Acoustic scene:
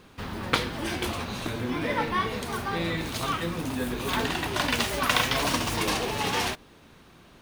park